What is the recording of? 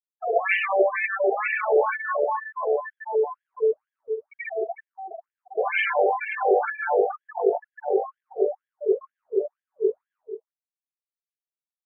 Western-style sliding guitar
Western-style guitar music.
western, experimantal, guitar, instrumental, music, experimental, electric